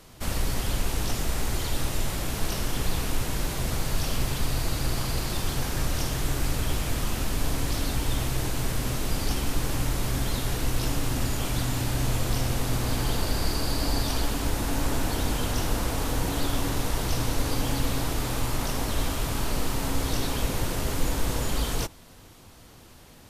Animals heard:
Blackburnian Warbler, Pine Warbler, Red-eyed Vireo, Unknown Mammal